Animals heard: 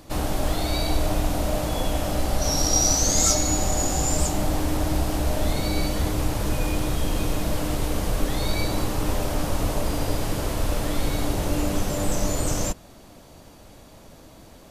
Barred Owl, Blackburnian Warbler, Hermit Thrush